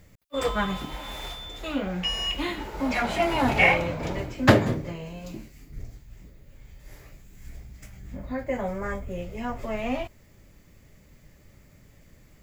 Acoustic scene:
elevator